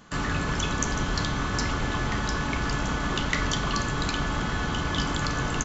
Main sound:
pump